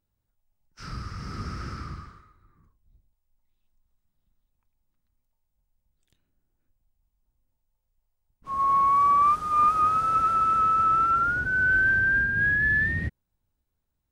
Sound of someone whistling, imitating the sound of a bomb dropping.